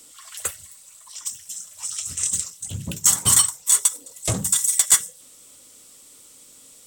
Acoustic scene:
kitchen